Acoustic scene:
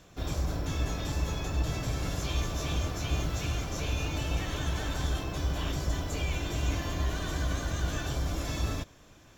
bus